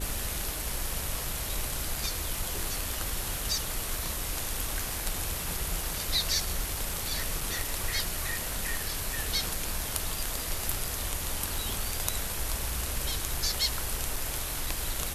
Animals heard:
Erckel's Francolin, Hawaii Amakihi